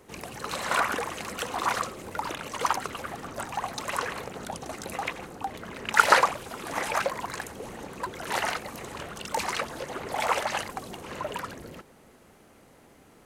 20090826.lake.waves.02
Small waves splash (less softly) in a front-glacier lake (with an impossible name, but see Geotag) in South East Iceland. Shure WL183, FEL preamp, Edirol R09 recorder
waves, water, nature, iceland, field-recording, lake